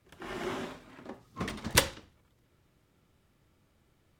Door-Wooden-Heavy-Close-02
Here we have the sound of a heavy front door being shut.
Close, Door, Front, Heavy, Shut, Wooden